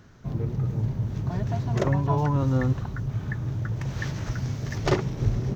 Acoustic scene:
car